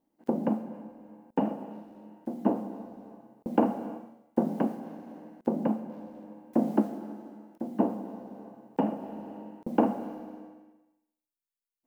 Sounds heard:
thump and thud